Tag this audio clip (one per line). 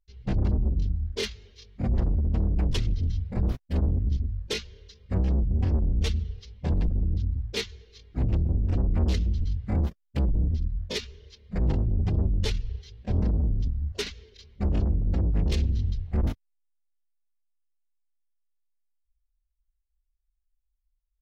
slow
drum
what
beat
music
good
groovy